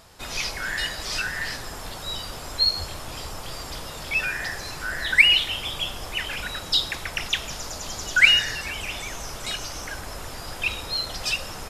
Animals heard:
Slate-colored Boubou